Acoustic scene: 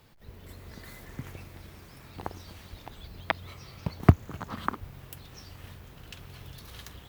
park